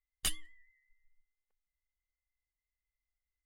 Metal water bottle - lifting lid 2
Lifting the lid off a metal water bottle.
Recorded with a RØDE NT3.
Bottle, Foley, Hit, Impact, Metal, Strike, Thermos, Water